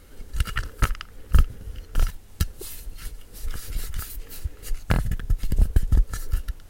Glass Squeak!
Sliding my hands across a glass jar to make faint squeaking glass sounds. Recorded using an AKG Perception 120 in my home studio.
glass, slip